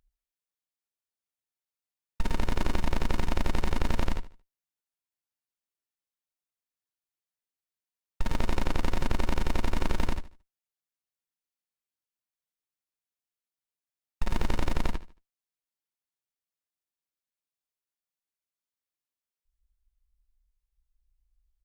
A Hotel Phone ring recorded with a shotgun mic into an H4N.